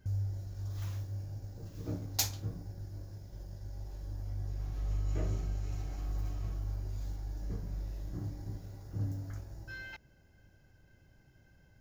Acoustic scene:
elevator